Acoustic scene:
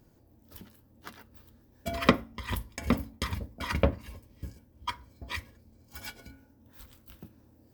kitchen